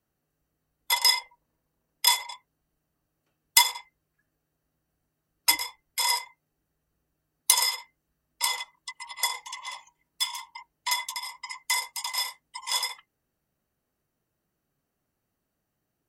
forks in a bowl in a sink
Sound of a fork in a bowl, though it was interesting. Recorded with a Sony IC Recorder and processed in FL Studio's Edison sound editor.
bowl, dishes, fork, sony-ic-recorder